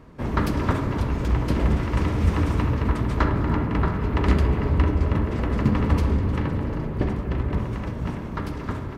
sound of a revolving stage recorded from under the stage
field-recording, stage, theatre